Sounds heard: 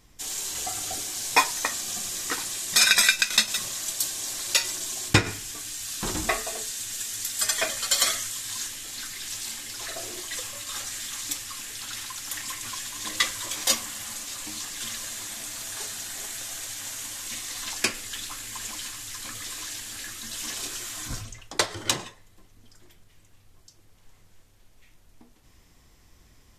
cutlery dishes, running water